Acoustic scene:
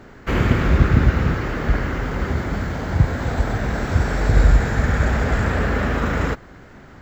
street